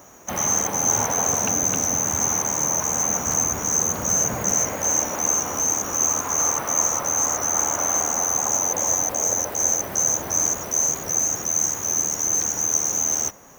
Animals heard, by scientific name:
Natula averni